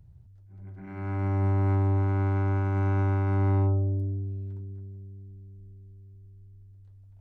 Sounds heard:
bowed string instrument, musical instrument, music